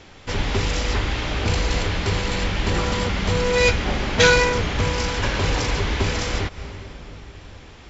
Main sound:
slide rail